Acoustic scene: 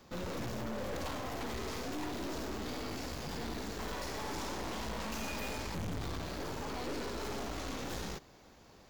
elevator